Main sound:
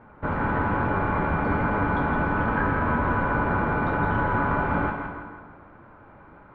pump